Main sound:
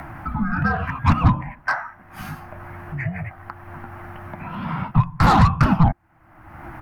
cough